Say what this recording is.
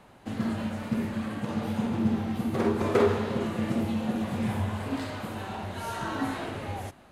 Large hall with crowd and bongos
Recorded at an event in Bristol UK City Hall 2014. Interior, crowd of young people and adults talking and laughing, bongos being played in the background. No individual voices or conversations audible.
Recorded on H4N Zoom, no post production.